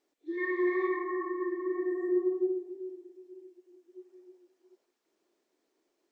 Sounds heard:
alarm